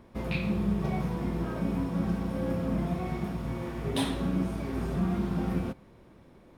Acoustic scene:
cafe